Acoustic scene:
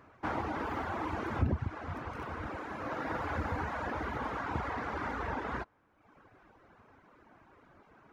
street